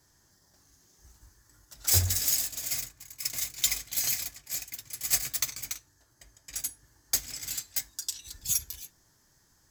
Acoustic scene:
kitchen